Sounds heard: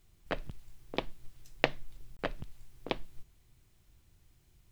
walk and footsteps